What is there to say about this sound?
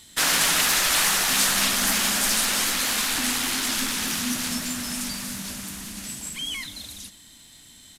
The Story of Universe - Chromones(Javi & Albin)
A soundscape conveys our interpretation of the origin of Universe. It mixes scientific, Vedic Hinduism and creative approaches. Starting from the very beginning (Big Bang and “OM” sound), passing through the universe expansion and focusing mostly on earth evolution, including molten rock and floods eras, as well as sounds from living creatures.